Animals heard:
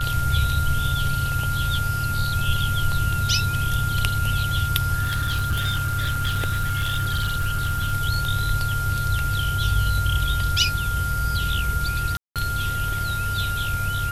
Erckel's Francolin, Eurasian Skylark, Hawaii Amakihi